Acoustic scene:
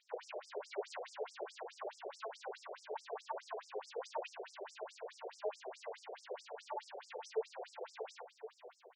bus